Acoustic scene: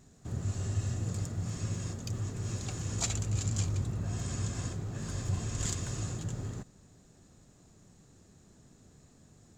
car